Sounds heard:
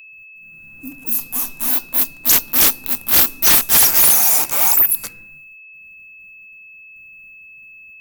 squeak